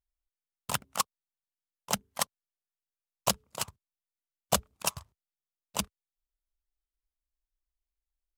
OFFICE SELF INKING STAMP ON PAPER 01
Self inking stamp pressing down on paper with various strength and speed.